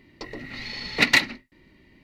cd tray, closing